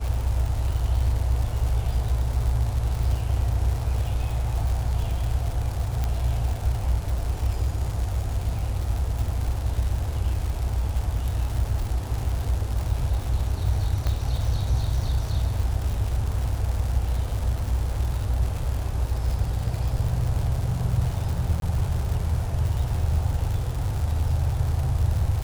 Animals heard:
Ovenbird, Red-eyed Vireo